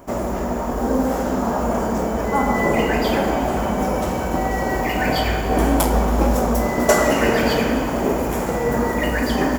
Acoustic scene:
subway station